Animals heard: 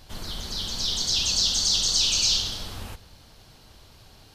Ovenbird, Red-eyed Vireo